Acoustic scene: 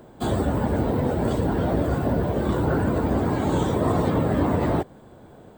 residential area